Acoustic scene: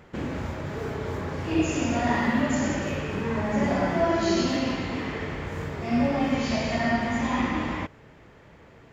subway station